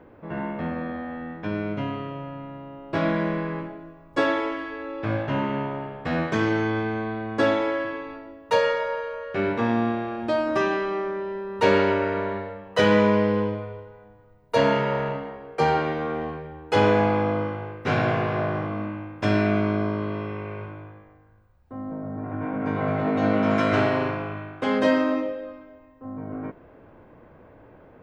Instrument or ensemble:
solo piano